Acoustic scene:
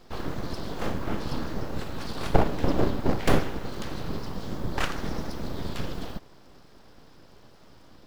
residential area